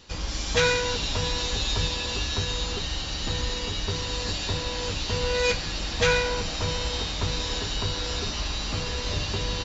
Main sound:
slide rail